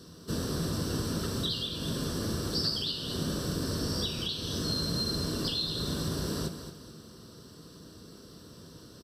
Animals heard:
Black-throated Green Warbler, Red-eyed Vireo